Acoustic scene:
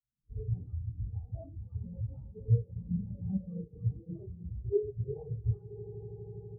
crowded indoor